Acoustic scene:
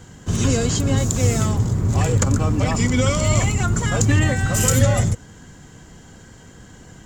car